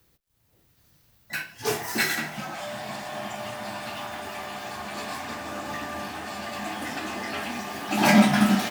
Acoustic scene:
restroom